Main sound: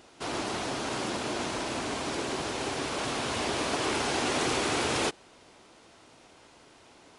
wind